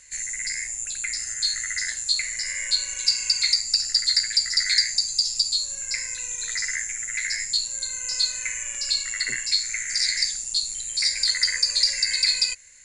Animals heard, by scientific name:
Dendropsophus nanus, Physalaemus albonotatus, Pithecopus azureus